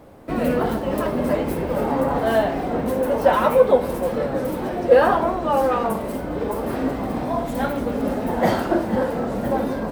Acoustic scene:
crowded indoor